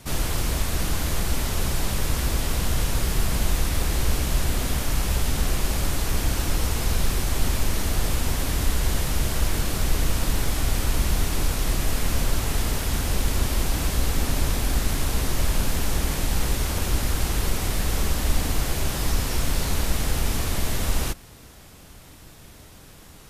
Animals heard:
Magnolia Warbler